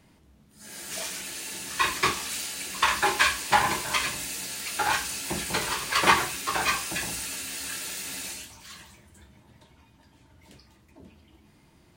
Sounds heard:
cutlery dishes, running water